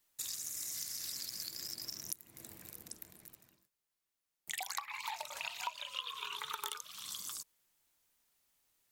Sparkling water (Badoit) in a glass.
glass, noise, sound, water